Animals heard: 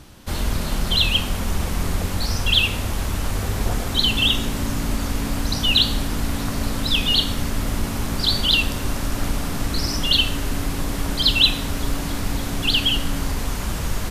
Black-and-white Warbler, Ovenbird, Red-eyed Vireo